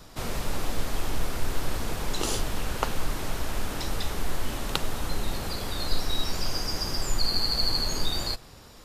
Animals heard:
Winter Wren